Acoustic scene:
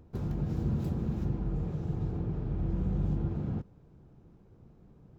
bus